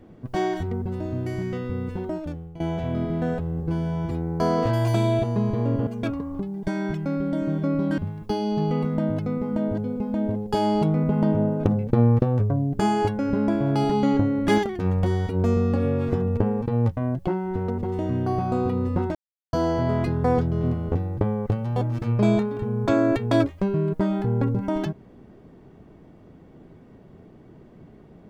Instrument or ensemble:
acoustic guitar